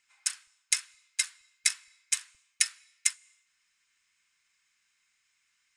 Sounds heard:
clock, mechanisms